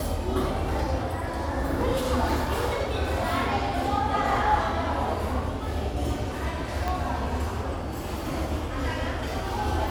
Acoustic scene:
restaurant